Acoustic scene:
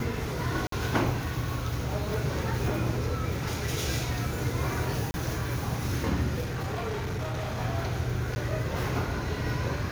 restaurant